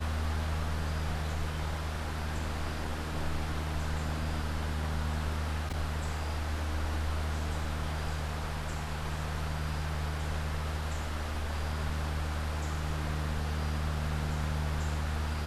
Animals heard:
Rufous-capped Warbler